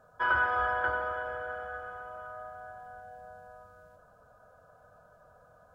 A small classical opening phrase.